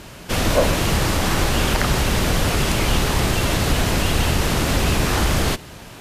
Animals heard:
Red-eyed Vireo